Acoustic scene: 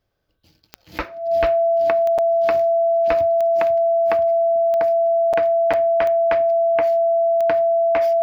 kitchen